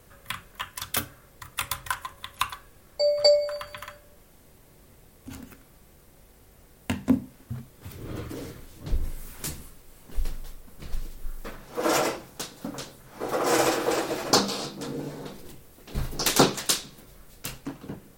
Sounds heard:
footsteps, keyboard typing, phone ringing